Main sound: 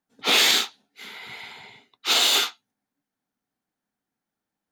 sniff